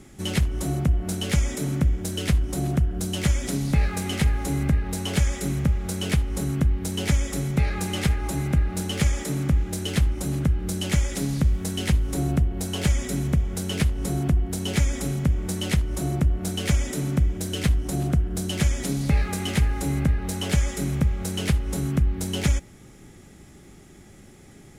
Trought the beat - Techno house track loop 125bpm
125bpm, beat, club, dance, effect, electro, electronic, fx, house, kick, loop, music, original, pan, panning, rave, snare, sound, synth, techno, trance, voice